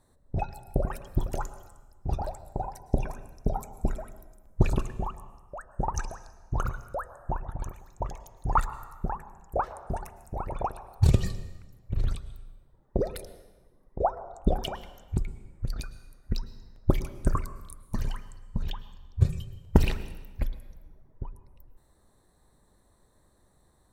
The sound of me placing a large ceramic bowl into a sink full of water in various ways. Be aware some of these are really loud, so be careful! Recorded with an AT4021 mic into a modified Marantz 661.
blub, liquid, water, gurgle